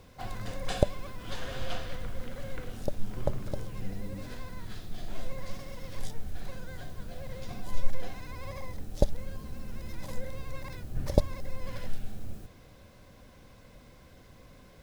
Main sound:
mosquito